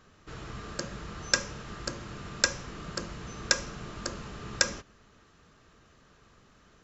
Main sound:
valve